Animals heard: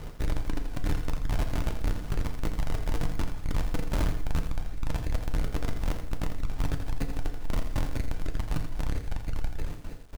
Black-throated Green Warbler, Ovenbird, Red-eyed Vireo